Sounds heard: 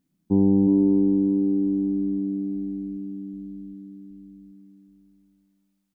bass guitar, guitar, plucked string instrument, musical instrument, music